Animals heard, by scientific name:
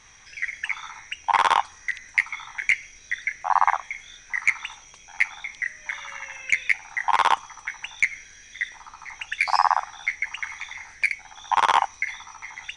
Dendropsophus minutus, Leptodactylus podicipinus, Phyllomedusa sauvagii, Physalaemus albonotatus, Pithecopus azureus